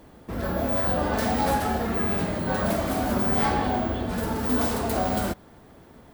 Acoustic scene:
cafe